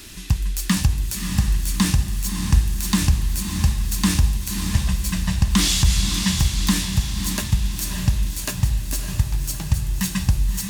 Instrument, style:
drum kit, afrocuban